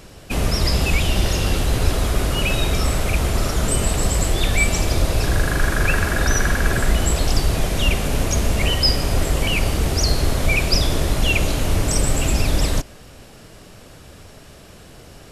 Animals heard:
Gray Catbird, unidentified bird